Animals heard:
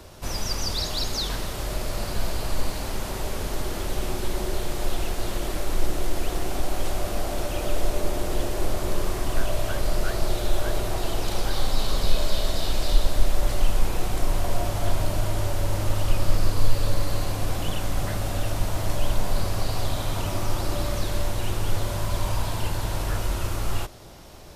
Chestnut-sided Warbler, Mourning Warbler, Ovenbird, Pine Warbler, Red-eyed Vireo